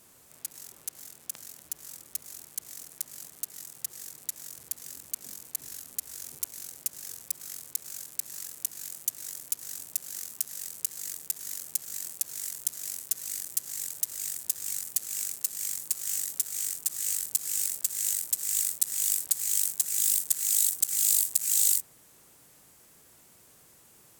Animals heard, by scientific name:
Chorthippus mollis